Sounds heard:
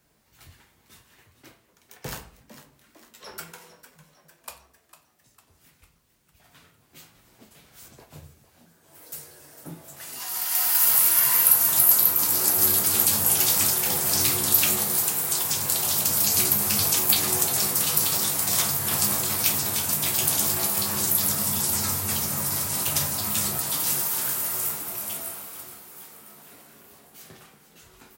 door open close, footsteps, light switch, running water